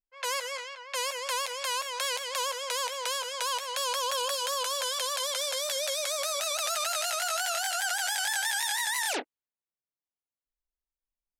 A synth rise perfect for that ultimate dance floor drop
FX, Sample, UK-Hardcore, Hard-Dance, Electric, Electric-Dance-Music, Effect, EDM, Hardstyles, Dane